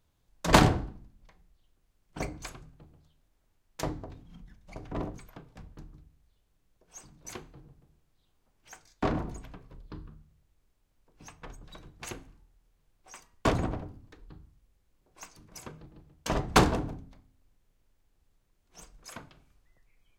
wood shutter inner door with antique handle lock open close shut hit frame rattle and handle turn squeaks end various on offmic int perspective
wood, close, antique, shutter, lock, handle, door, squeak, open